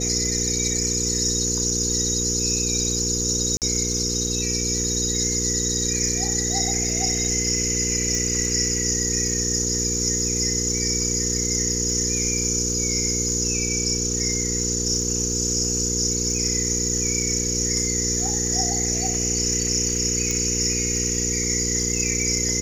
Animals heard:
Goeldi's Antbird, Gray-fronted Dove, Hauxwell's Thrush, Plumbeous Antbird, Plumbeous Pigeon, Rufous-fronted Antthrush